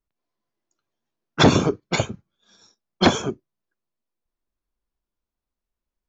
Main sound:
cough